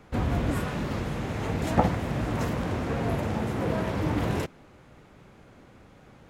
Lisbon Ambience near the river | Stereo Ms
ambiance, ambience, ambient, atmosphere, background, background-sound, city, field-recording, general-noise, Lisbon, river, soundscape